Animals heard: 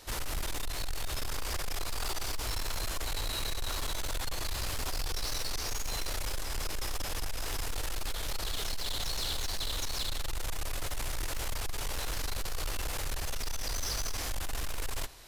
Northern Parula, Ovenbird, Winter Wren